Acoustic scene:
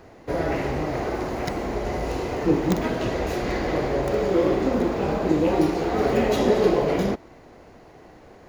crowded indoor